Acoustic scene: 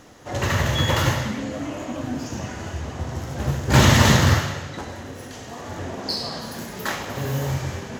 subway station